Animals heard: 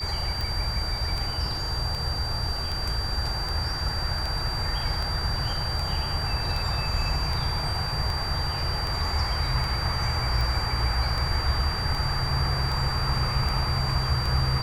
Northern Cardinal, Tufted Titmouse, unidentified bird